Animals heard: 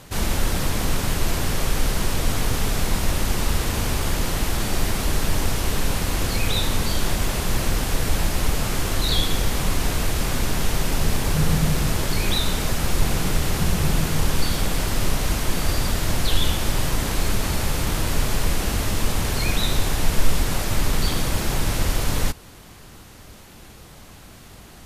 Black-throated Green Warbler, Blue-headed Vireo